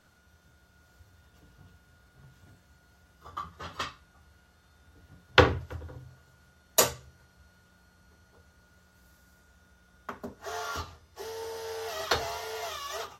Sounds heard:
coffee machine, cutlery dishes, wardrobe drawer open close